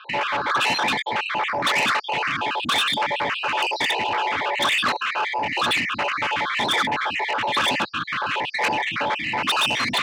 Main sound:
slide rail